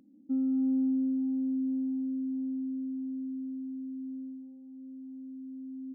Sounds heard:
bass guitar, guitar, plucked string instrument, musical instrument, music